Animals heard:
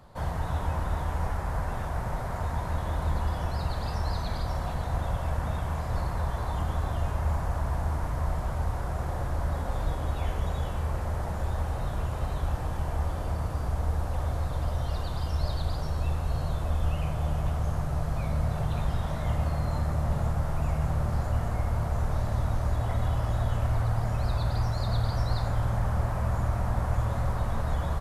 Common Yellowthroat, Gray Catbird, Veery